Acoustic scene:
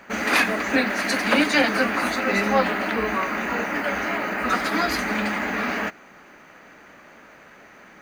bus